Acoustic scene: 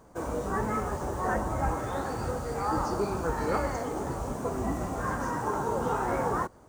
park